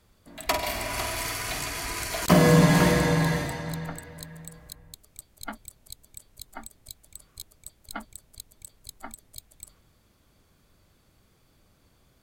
This is meant to represent "stopped time starting to move again". It's rough around the edges but with better timing and editing it can make wonders.
I unfortunately don't have the sources from back then.